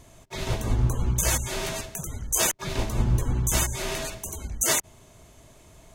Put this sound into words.
Hard Hip Hop beat made from various recently uploaded free sounds.
173164 - Bliss bass kicks
173163 - Bliss Hard Snares
172976 - Bliss - Bass stabs
173003 - puniho tape recorder
beat, breakbeat, tape, dance, bpm, percussion, sequence, 105bpm, hard, 105-bpm, retro, loop, hiss